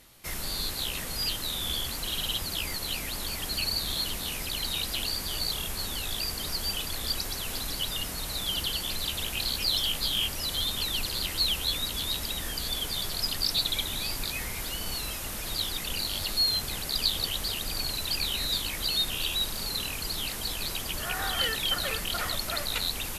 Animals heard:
Erckel's Francolin, Eurasian Skylark, Hawaii Amakihi